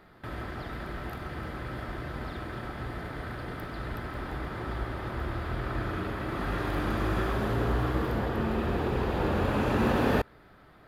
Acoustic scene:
street